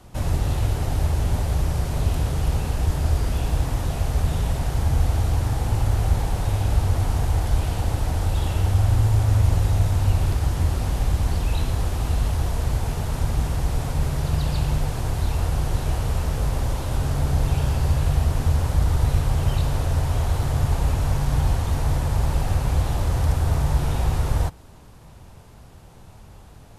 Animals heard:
Red-eyed Vireo